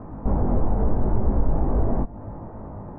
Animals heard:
Blue-headed Vireo, Red-breasted Nuthatch